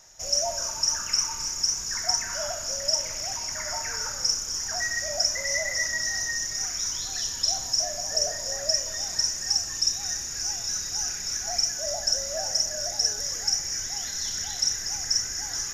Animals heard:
Black-faced Antthrush, Black-fronted Nunbird, Black-tailed Trogon, Dusky-capped Greenlet, Plumbeous Pigeon, Thrush-like Wren, Wing-barred Piprites, Yellow-margined Flycatcher